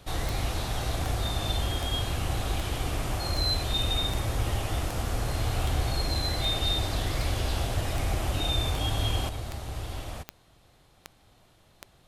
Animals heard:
Black-capped Chickadee, Ovenbird